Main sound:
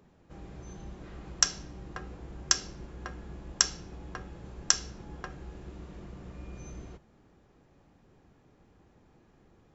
valve